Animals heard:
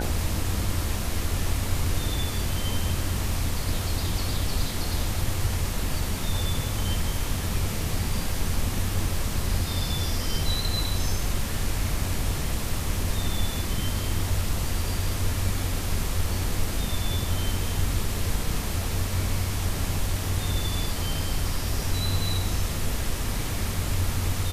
Black-capped Chickadee, Black-throated Green Warbler, Ovenbird